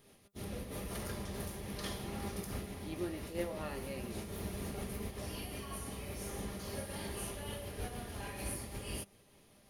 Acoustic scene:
subway station